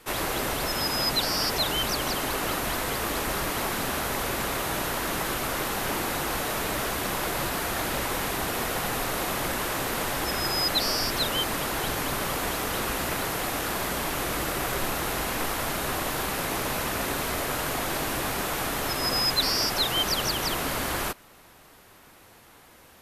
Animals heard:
American Pipit, White-crowned Sparrow